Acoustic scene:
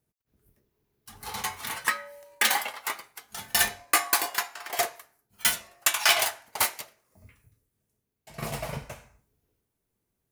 kitchen